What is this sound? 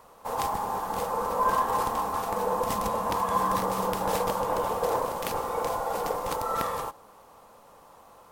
Denver Sculpture Lao Tsu
Contact mic recording of steel sculpture “Lao Tzu” by Mark diSuvero 1994, outside the Denver Art Museum. Recorded February 20, 2011 using a Sony PCM-D50 recorder with Schertler DYN-E-SET wired mic; mic on one of the main legs.